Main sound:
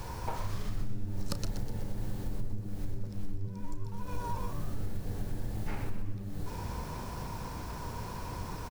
mosquito